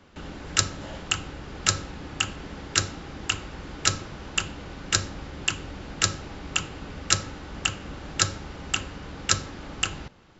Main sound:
valve